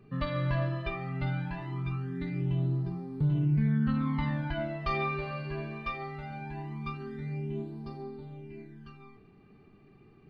A simple musical phrase in C.
12-step-phrase, echo, musical-phrase